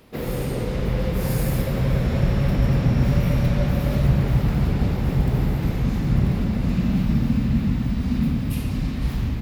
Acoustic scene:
subway station